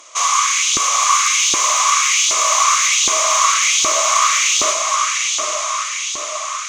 This sample is part of the "Space Drone 2" sample pack. 5 minutes of pure ambient space drone. A darker variation on the same theme as the other samples in this pack.